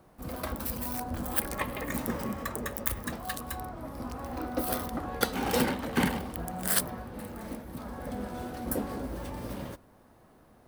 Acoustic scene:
cafe